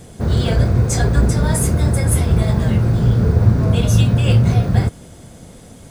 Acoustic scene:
subway